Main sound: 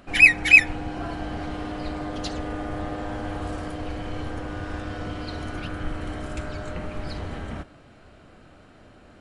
jackhammer